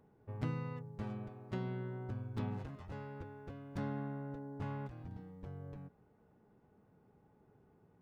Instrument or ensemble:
acoustic guitar